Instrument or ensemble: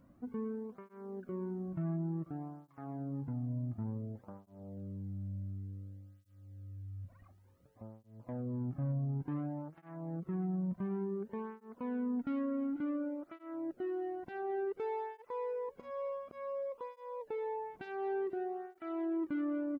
electric guitar